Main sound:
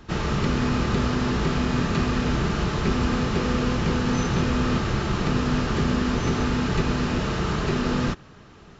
slide rail